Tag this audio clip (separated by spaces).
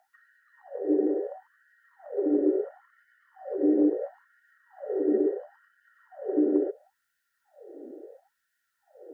ambient atmosphere drone multisample